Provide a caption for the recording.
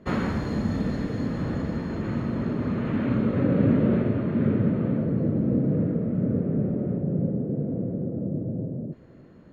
Air liner.40 seconds fly by.Louder(9lrs,mltprcssng)
The sound of an airliner flying over. Created artificially. It is based on the sound of the wind recorded in the mountains. The rest of the sounds used in the creation: the sound of a hiss of a gas burner, a whistling sound obtained by synthesis, the sound of a home vacuum cleaner (two versions of this sound with different pitch), low-frequency noise obtained by synthesis. The sound of the wind is processed differently for each of the three main layers. There is a distant layer with a tail, a near layer, an upper layer and a near layer with a low rumble (there is wind and low synth noise in it). Each of these layers goes through a flanger. And the last, tonal-noise layer consists of the sounds of a gas stove burner, a vacuum cleaner and a synthesizer whistle). All filtering, changes in pitch in the tonal-noise layer, level control by layers, are linked to one XY macro controller and their changes are programmed with different curves of rise, time of arrival and decay.
flight, engine, fly-by, sounddesign, sound-design, artificial, cinematic, aviation, noise, flying, game, plane, field-recording, taking-off, aircraft, jet, aeroplane, airplane, sfx, sound, air-liner, fx